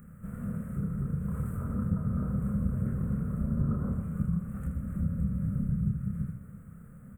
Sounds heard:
thunder, thunderstorm